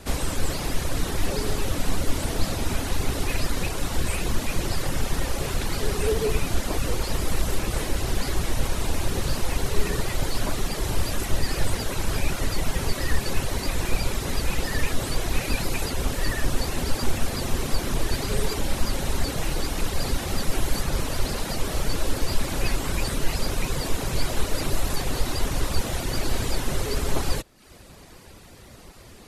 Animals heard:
White-tipped Dove